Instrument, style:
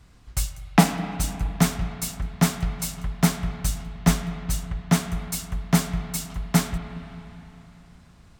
drum kit, rock